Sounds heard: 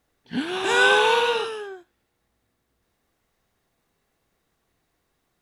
gasp, breathing, respiratory sounds